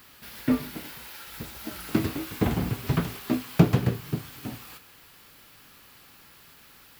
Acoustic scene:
kitchen